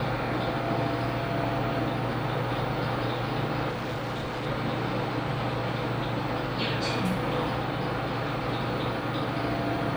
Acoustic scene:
elevator